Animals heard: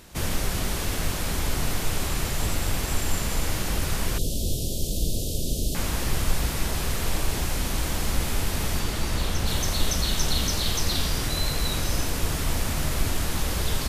Black-throated Green Warbler, Ovenbird, Unknown